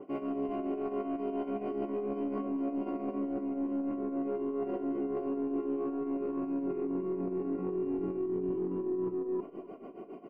The gods' subtle symphony, resonating over power wires lazily slung beside crops of infinite shade, as cloud-peppered skies transform with their sentiment... or is it a heavenly survey of a lively night in the city... or a sunny suburban morning made audible... or the approaching evening twilight at the playground? Pair this aura with any atmosphere, and every second becomes profound. Fleeting moments emanate a palpable luminescence, saturating the environment in an ambiance unlike any other.
These tones were originally created by a guitar, then filtered through Paul's Extreme Sound Stretch (PaulXStretch).